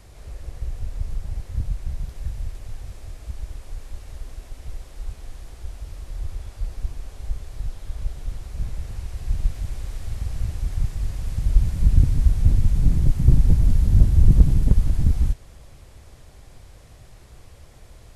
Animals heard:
Song Sparrow